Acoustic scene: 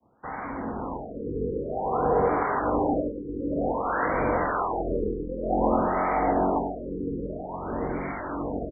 street